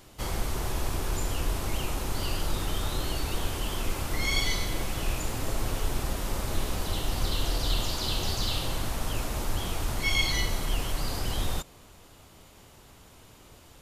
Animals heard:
Blue Jay, Eastern Wood pewee, Ovenbird, Scarlet Tanager